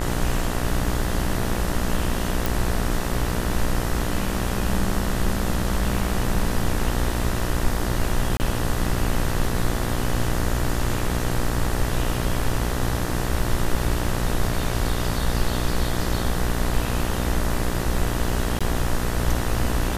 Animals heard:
Ovenbird